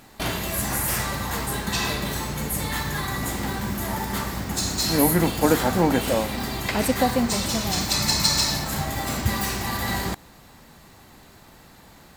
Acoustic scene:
restaurant